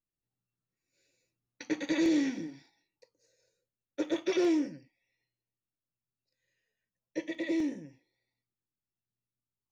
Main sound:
throat clearing